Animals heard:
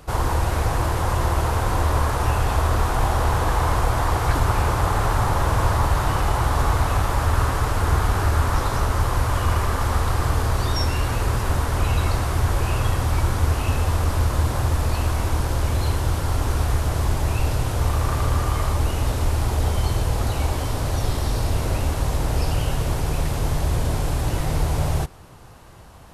Great Crested Flycatcher, unidentified bird